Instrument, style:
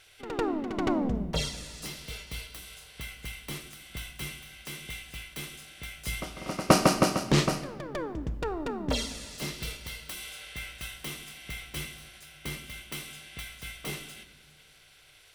drum kit, latin